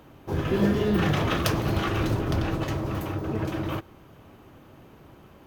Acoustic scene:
bus